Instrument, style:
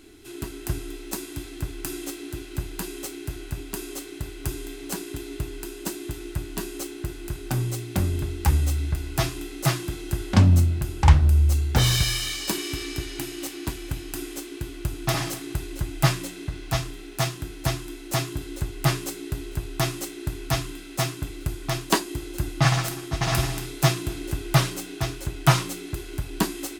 drum kit, latin